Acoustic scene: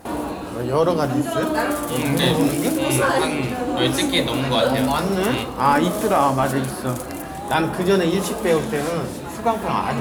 cafe